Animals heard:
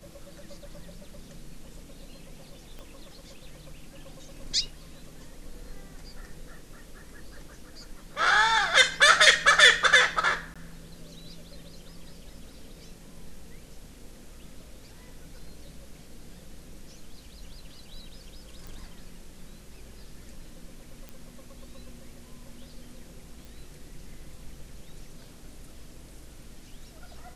Erckel's Francolin, Hawaii Amakihi, House Finch